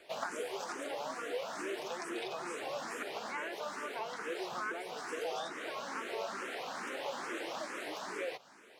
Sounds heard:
crowd, conversation, human group actions, speech, human voice